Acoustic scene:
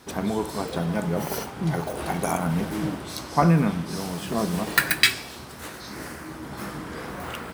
restaurant